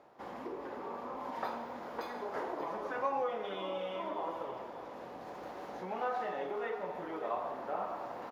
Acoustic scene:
cafe